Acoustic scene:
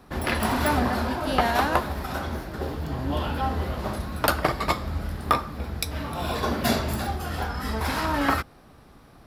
restaurant